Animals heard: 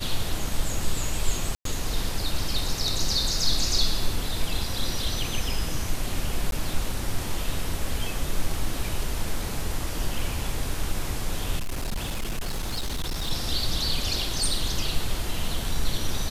Black-and-white Warbler, Black-throated Green Warbler, Indigo Bunting, Mourning Warbler, Ovenbird, Red-eyed Vireo